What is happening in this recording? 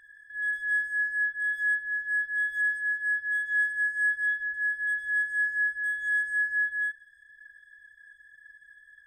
20 Tehoste lasinsoitto9
Playing a water glass, a very high pitched, soft sound
glass, ringing, resonance, wineglass